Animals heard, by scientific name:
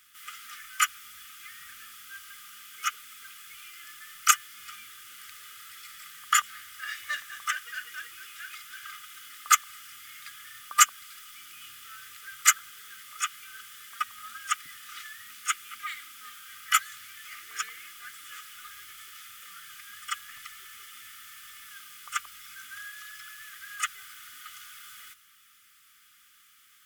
Poecilimon ebneri